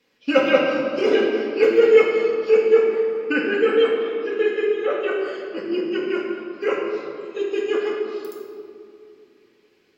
Goofy Laugh 2
Another goofy male laugh.
cartoon, comedy, funny, goofy, laugh, male